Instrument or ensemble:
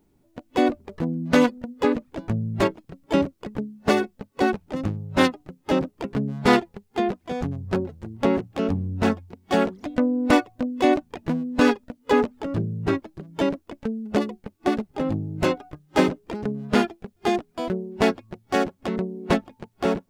acoustic guitar